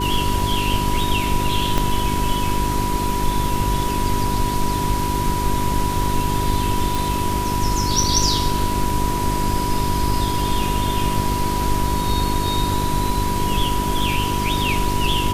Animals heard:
Chestnut-sided Warbler, Pine Warbler, Scarlet Tanager, Veery, White-throated Sparrow